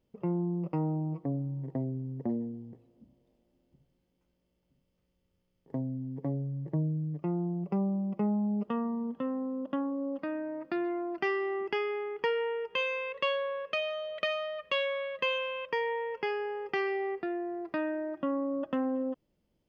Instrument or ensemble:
electric guitar